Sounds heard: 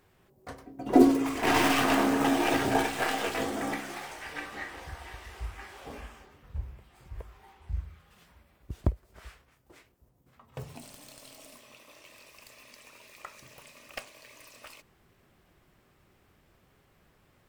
footsteps, running water, toilet flushing